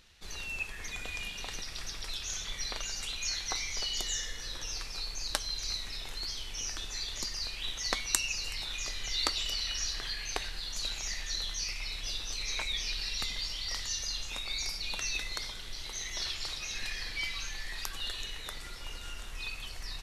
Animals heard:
Apapane, Iiwi